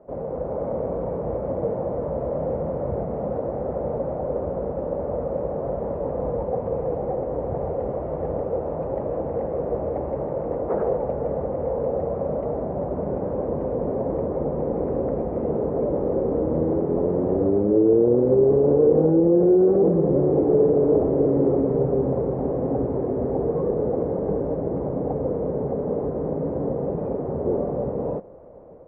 Urban street sounds taken outside my window on the 17th floor, recorded with a Sony Cyber Shot HX-9 camera.